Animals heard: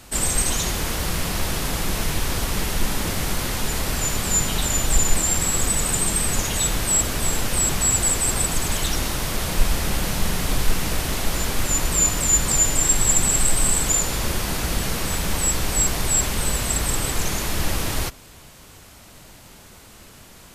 Golden-crowned Kinglet, Western Tanager